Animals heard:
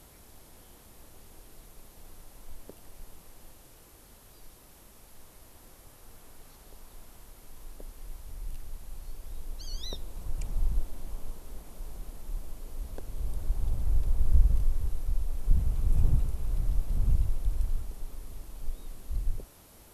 Hawaii Amakihi